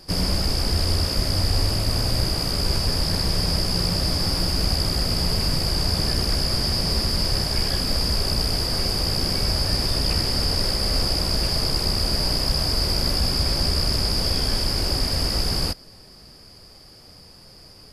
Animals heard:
American Robin